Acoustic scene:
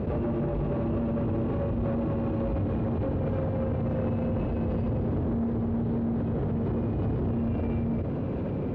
subway station